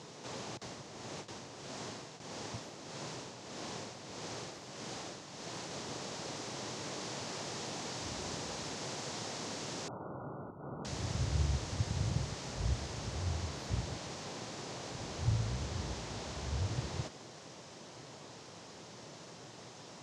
breeze tree
wind tree leaves garden contryside